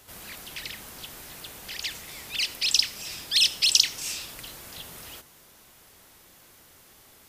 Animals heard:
White-browed Sparrow-Weaver